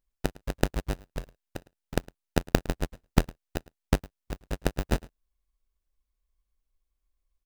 tuby bass horn glitchy electronic f e g f 120bpm-04 in crispy
tuby bass horn electronic f e g f 120bpm glitchy
120bpm, tuby, electronic, bass, glitchy, horn, loop